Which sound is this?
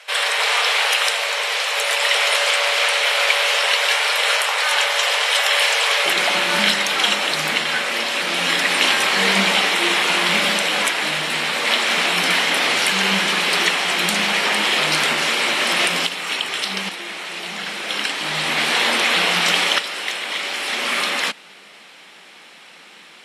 fountain in commercial center 211210
21.12.2010: about 20.15. Kupiec Poznanski commercial center on Strzelecka street. the fountain sound located in the main hall in building. in the background music, voices, opening the doors.
noise, commercial-center, drone